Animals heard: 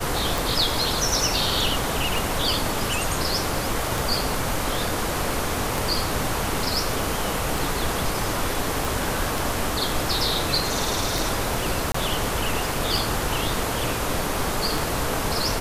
Dusky Flycatcher, Fox Sparrow, Mountain Chickadee, Western Tanager